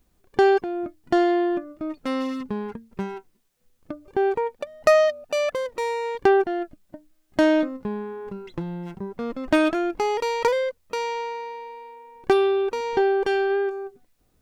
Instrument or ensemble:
acoustic guitar